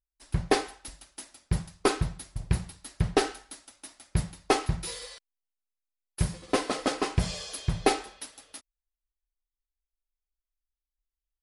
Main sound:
drums